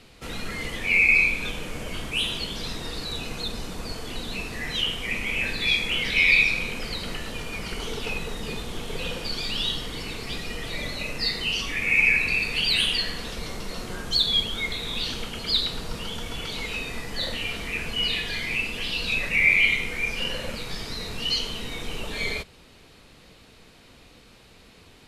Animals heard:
Hawaii Amakihi, Iiwi, Red-billed Leiothrix